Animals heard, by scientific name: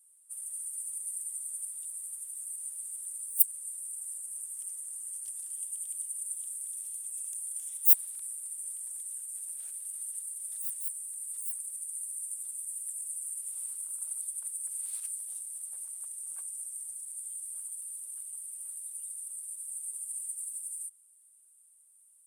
Poecilimon affinis